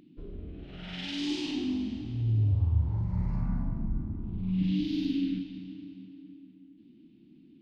Sci-Fi Morph
This was one my various bass samples that I resampled in UVI Falcon. I used an interesting method where I had a very fast LFO just barely affecting the filter cutoff of a lowpass, and then I had a much slower LFO also on the cutoff moving it back and forth along with the tiny movements it was already doing. This created a really cool effect I had never made before, which seemed to go well with reverb and delay.